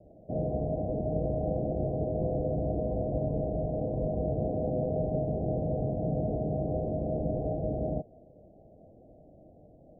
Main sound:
fan